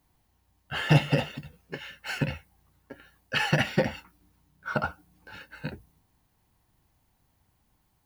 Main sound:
laughter